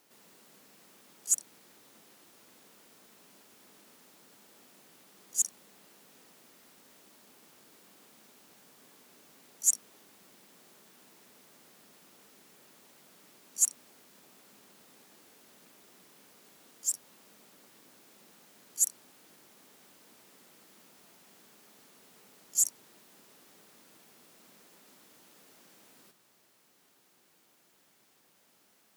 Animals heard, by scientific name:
Psorodonotus macedonicus